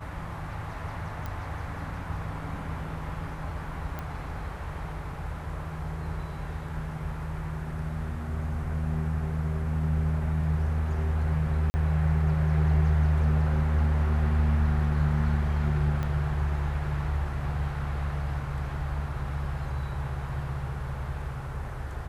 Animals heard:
Black-capped Chickadee